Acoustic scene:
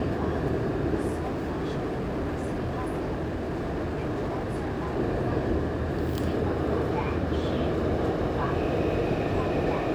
subway